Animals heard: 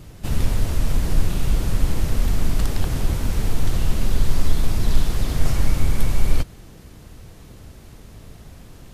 Ovenbird, Pileated Woodpecker